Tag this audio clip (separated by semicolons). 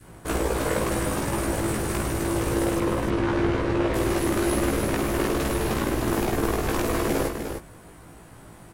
chopper; field; recording; snow